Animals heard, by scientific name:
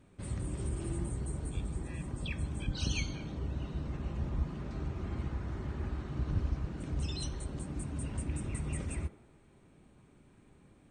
Yoyetta celis